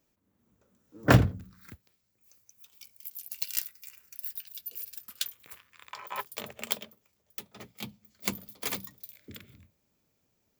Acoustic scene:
car